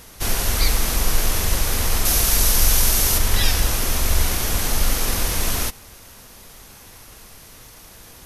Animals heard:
Hawaii Amakihi